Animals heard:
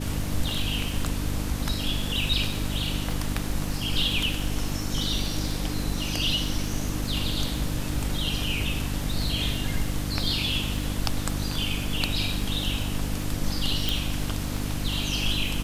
Black-throated Blue Warbler, Chestnut-sided Warbler, Red-eyed Vireo, Wood Thrush